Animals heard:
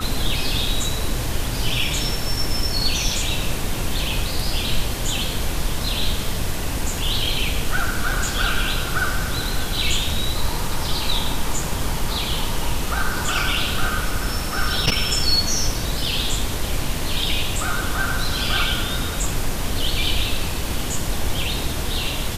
American Crow, Black-throated Green Warbler, Eastern Wood pewee, Red-eyed Vireo, Unknown Mammal